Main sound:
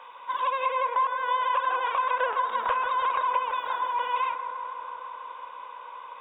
mosquito